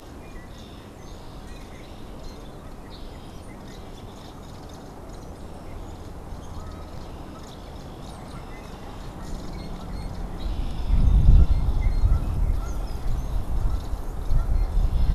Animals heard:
Canada Goose, unidentified bird